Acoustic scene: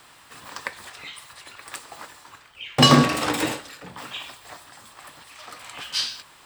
kitchen